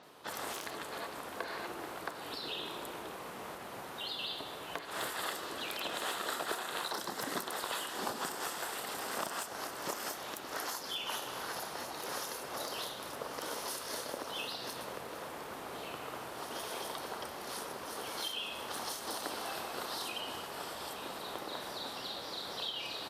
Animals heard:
Ovenbird, Red-eyed Vireo